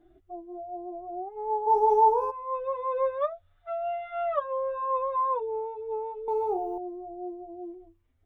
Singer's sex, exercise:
male, arpeggios